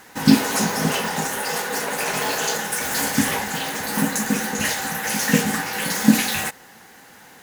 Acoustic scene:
restroom